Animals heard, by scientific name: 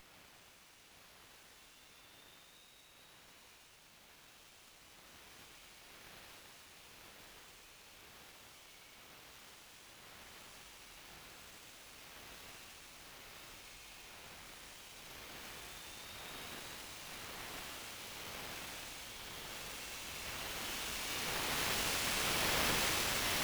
Conocephalus fuscus